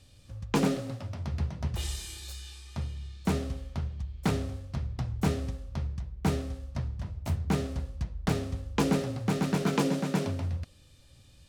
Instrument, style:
drum kit, rock